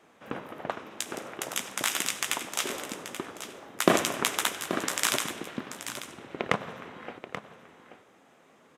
Fireworks going off in various places within Santa Ana recorded with Roland CS-10EM Binaural Microphones/Earphones and a Zoom H4n Pro. No Post-processing added.
ambient, bang, binaural, binauralrecording, binauralrecordings, bomb, boom, exploding, explosion, explosions, explosive, fieldrecord, field-recording, fieldrecording, fire-crackers, firecrackers, firework, fire-works, fireworks, fourth-of-july, kaboom, loud, new-year, newyear, newyears, rocket, rockets